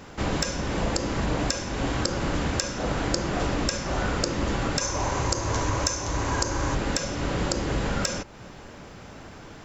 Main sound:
valve